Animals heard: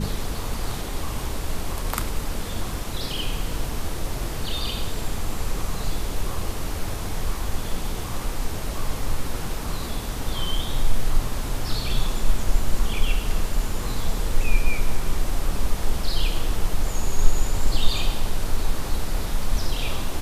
Eastern Chipmunk, Northern Parula, Ovenbird, Red-eyed Vireo